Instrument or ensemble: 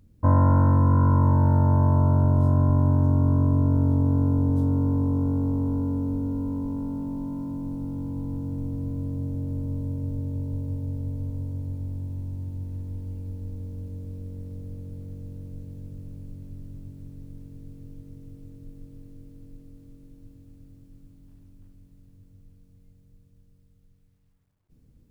grand piano